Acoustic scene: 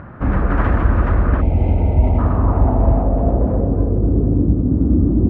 bus